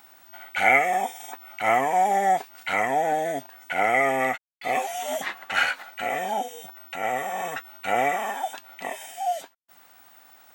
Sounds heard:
dog, domestic animals and pets, animal